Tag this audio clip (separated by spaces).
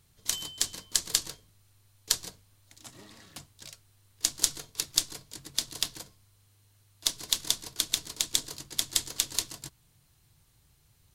field-recording manual-typewriter olivetti-lettra-22 sound-effect typewriter